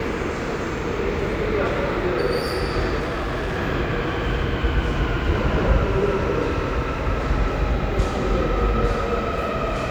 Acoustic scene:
subway station